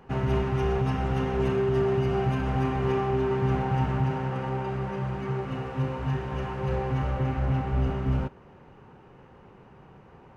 A strange synthscape.
field-recording, processing, synthesis, synthscape, synth